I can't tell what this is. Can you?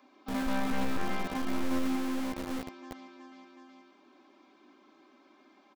A short little fanfare, of sorts. Can be used for a level-up sound or notification. Made using AudioSauna.